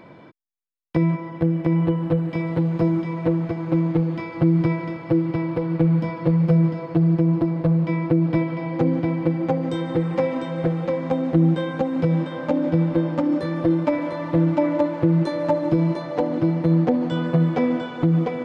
an arpeggios sample looped
made in fl studio